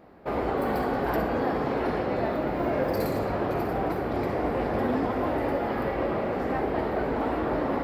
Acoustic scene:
crowded indoor